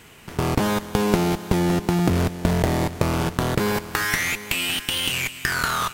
Dirty Evolver 160bpm
What a nasty, dirty little lead synth line!
Distortion, Evolving, Nasty, Resonance, TB303